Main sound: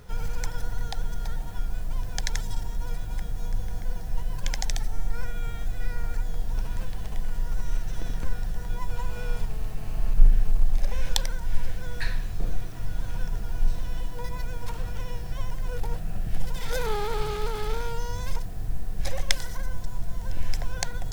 mosquito